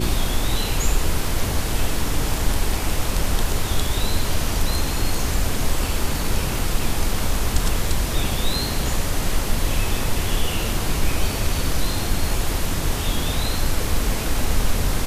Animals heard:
Black-throated Green Warbler, Eastern Wood pewee, Scarlet Tanager